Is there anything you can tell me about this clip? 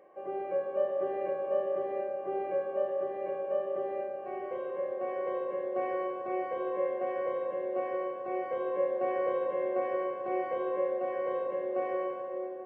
lonely piano6 60bpm
suspense, piano, interlude, atmosphere, spooky, cinematic, loop, ambience, horror, trailer, mood, radio, soundscape, chord, background, jingle, scary, pad, instrumental, movie, film, ambient, dark, instrument, background-sound, dramatic, music, drama